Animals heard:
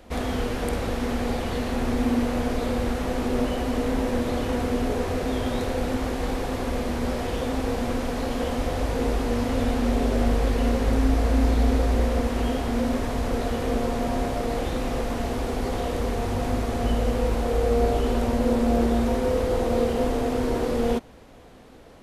Red-eyed Vireo